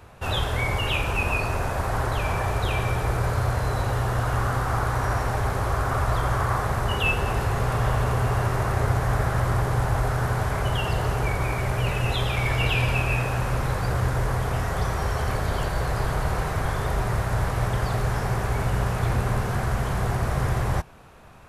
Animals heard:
Baltimore Oriole